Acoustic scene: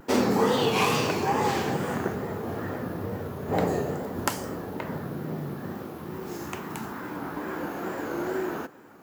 elevator